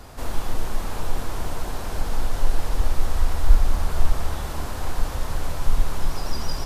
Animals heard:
Blue Jay, Yellow-rumped Warbler